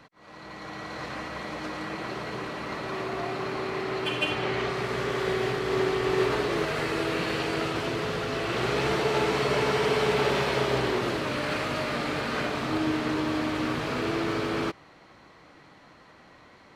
Industrial forklift hydraulics
Recorded on Marantz PMD661 with Rode NTG-2.
The sound of an industrial forklift moving its lifting arm.
building, construction, field-recording, industrial, machine, site